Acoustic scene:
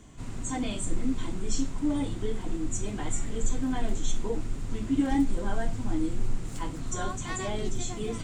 bus